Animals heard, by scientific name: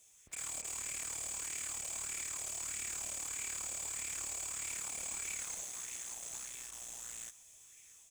Mecopoda elongata